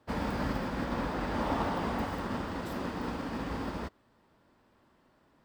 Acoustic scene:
residential area